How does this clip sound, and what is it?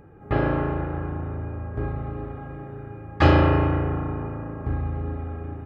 Dark Thriller piano #1
Dark, 1, tragic, thriller, darkness, evil, murdered, piano